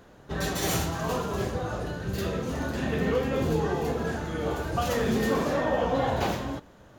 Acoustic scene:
restaurant